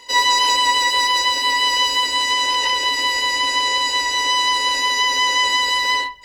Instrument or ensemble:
violin